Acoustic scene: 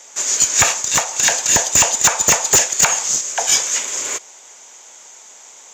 kitchen